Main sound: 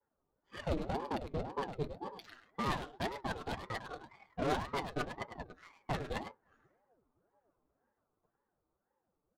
laughter